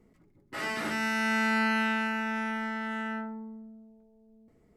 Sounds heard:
bowed string instrument, musical instrument, music